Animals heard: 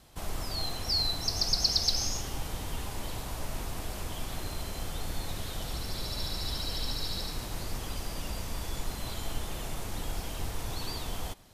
Black-capped Chickadee, Black-throated Blue Warbler, Black-throated Green Warbler, Blackburnian Warbler, Eastern Wood pewee, Pine Warbler, Red-eyed Vireo